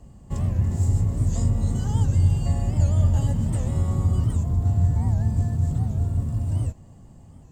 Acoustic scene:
car